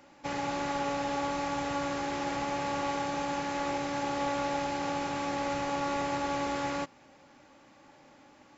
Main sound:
fan